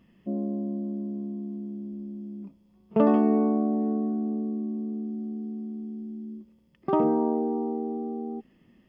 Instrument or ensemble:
electric guitar